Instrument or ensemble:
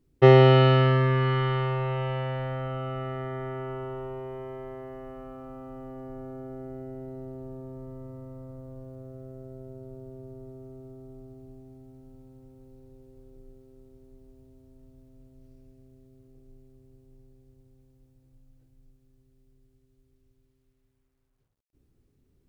grand piano